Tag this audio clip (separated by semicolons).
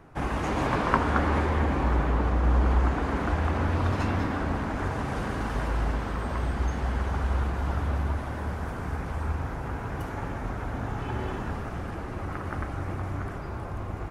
Street; City; Country; Traffic; Highway